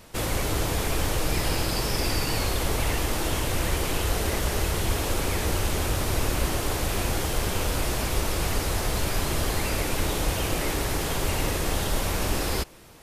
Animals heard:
American Robin, Orange-crowned Warbler